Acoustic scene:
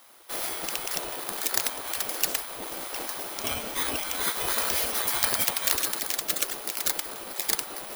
crowded indoor